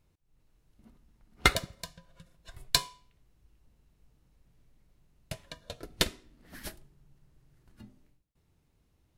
Opening & closing cookie jar (metal)
A cookie jar being opened and closed. Sadly, it was empty.
jar, Cookiejar, foley, close, open, cookie, opening, closing, metal, box